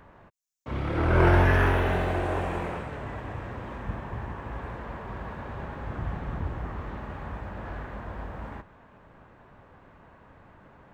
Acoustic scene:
residential area